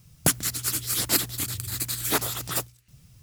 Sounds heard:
writing, domestic sounds and home sounds